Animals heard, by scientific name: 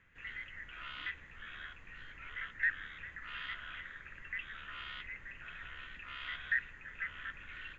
Boana bischoffi, Scinax perereca